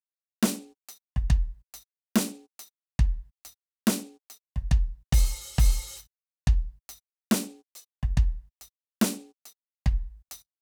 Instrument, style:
drum kit, hiphop